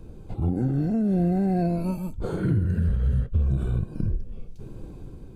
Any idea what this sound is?
Just a moaning zombie.
growl, horror, undead